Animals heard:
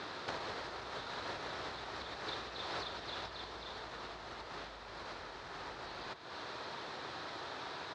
Ovenbird